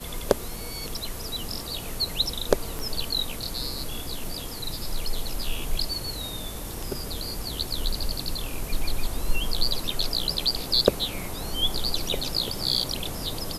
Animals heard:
Eurasian Skylark